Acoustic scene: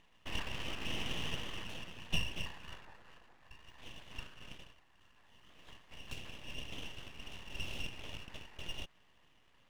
elevator